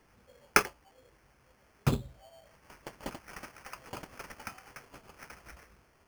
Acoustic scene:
restroom